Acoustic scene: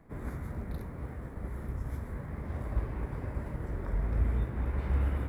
street